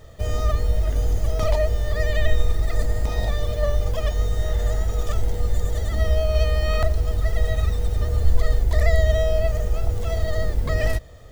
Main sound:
mosquito